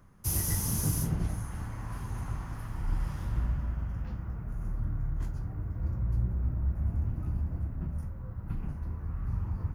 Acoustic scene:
bus